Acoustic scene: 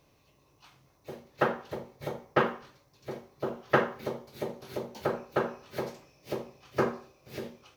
kitchen